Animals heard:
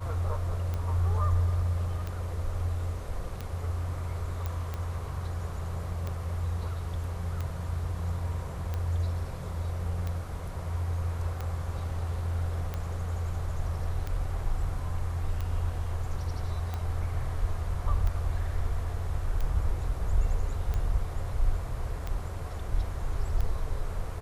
Black-capped Chickadee, Canada Goose, Red-bellied Woodpecker